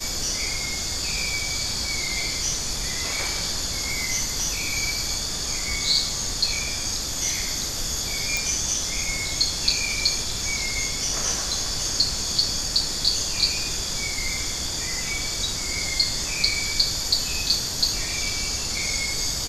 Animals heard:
Amazonian Pygmy-Owl, Hauxwell's Thrush, unidentified bird